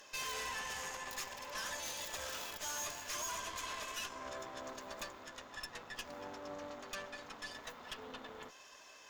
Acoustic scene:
car